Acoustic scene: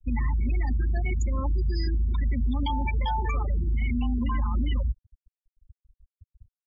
car